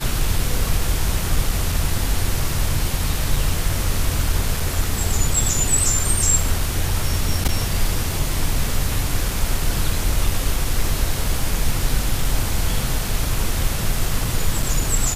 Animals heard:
Black-throated Green Warbler, Blackburnian Warbler